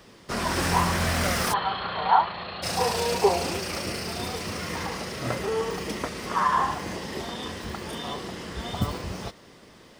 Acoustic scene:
residential area